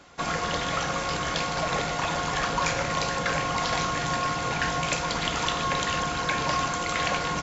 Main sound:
pump